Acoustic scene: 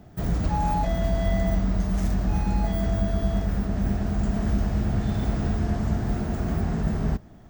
bus